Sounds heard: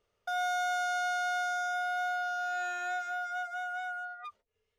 wind instrument and woodwind instrument, musical instrument, music